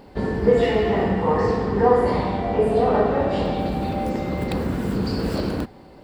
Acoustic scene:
subway station